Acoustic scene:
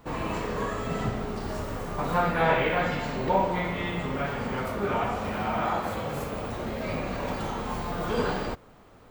cafe